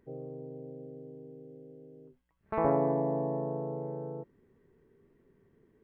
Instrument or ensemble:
electric guitar